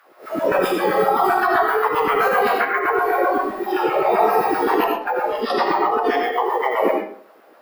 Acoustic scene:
cafe